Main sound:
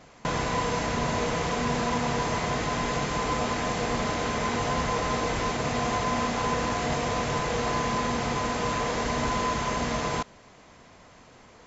fan